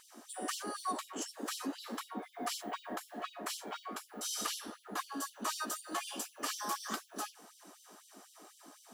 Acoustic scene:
car